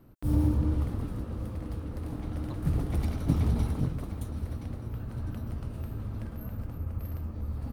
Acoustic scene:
bus